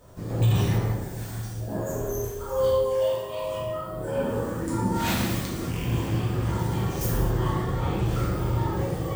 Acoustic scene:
elevator